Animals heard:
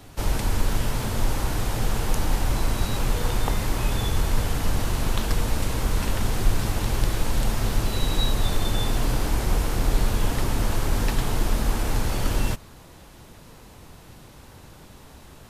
Black-capped Chickadee, Hermit Thrush, Ovenbird